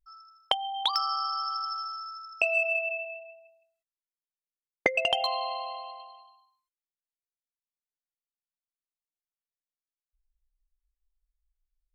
FX Made up mobile phone alerts Samsung iphone SYNTHY
Samsung or iphone style alert tones, made by converting existing mobile phone tones to midi and then playing with a synth (omnisphere) and changing the odd note.
alert, bing, bong, buzz, iphone, mobile, phone, samsung, telephone